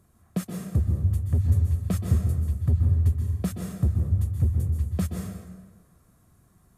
78bpm madcrew
78 bpm quite slow hiphop/breakbeat loop